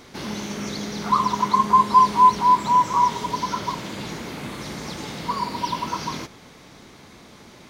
Stereo Recording 5 minutes of ambiance sound from Samutprakarn Thailand at 07:15am by Pair of Superlux condensers microphone through EMU-404 with EQ Adjustment to reduce noisy from this cheapest MIC.